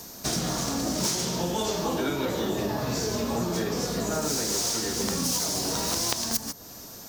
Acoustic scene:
crowded indoor